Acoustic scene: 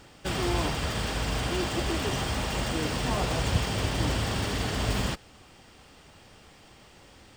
street